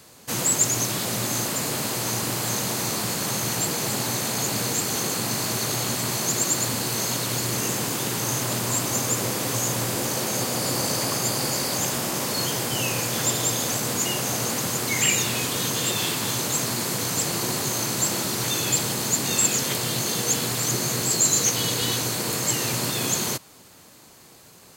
Summer on the Finger Lakes Trail, Upstate New York, 2020
Taken at 8AM on a hot and sunny summer morning. Recorder (Tascam DR 40) was placed in a tree at the edge of a field.
birds, buzzing, countryside, farm, field, field-recording, insects, nature, rural